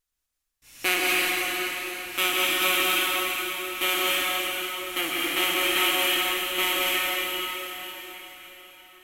Here is the sound of a plastic duck caller
plastic, funny, hunter, duck, lol, squeaking, animal, quack, bird, toy